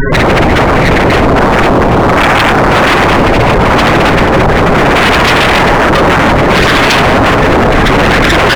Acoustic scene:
street